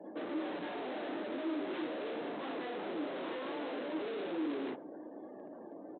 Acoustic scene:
restaurant